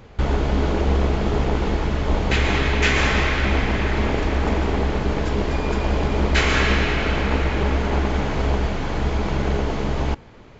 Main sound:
fan